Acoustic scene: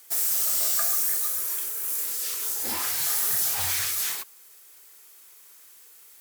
restroom